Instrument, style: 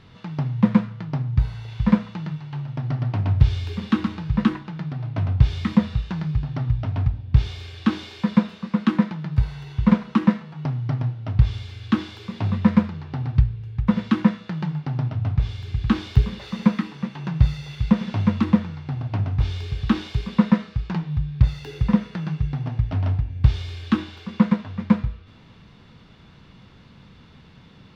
drum kit, rock